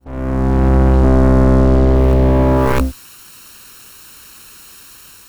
Acid Bass: 110 BPM C2 note, not your typical saw/square basslines. High sweeping filters in parallel Sampled in Ableton using massive, compression using PSP Compressor2 and PSP Warmer. Random presets, and very little other effects used, mostly so this sample can be re-sampled. 110 BPM so it can be pitched up which is usually better then having to pitch samples down.
110, 808, 909, acid, bass, beat, bounce, bpm, club, dance, dub-step, effect, electro, electronic, glitch, glitch-hop, hardcore, house, noise, porn-core, processed, rave, resonance, sound, sub, synth, synthesizer, techno, trance